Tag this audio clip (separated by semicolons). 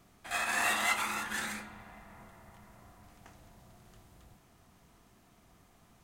fx; sound-effect; industrial